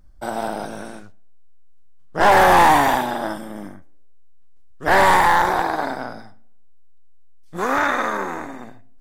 Angry Man
I burnt my food today. Then there was annoying music in the courtyard. ARRRGH!
Recorded with Zoom H2. Edited with Audacity.
ARGH, grumpy, hating, male, roar, shout, violence